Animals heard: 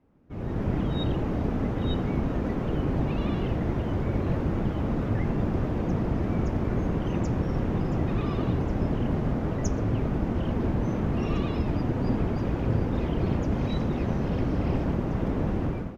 Beautiful Sunbird, Pygmy Batis, Rufous Chatterer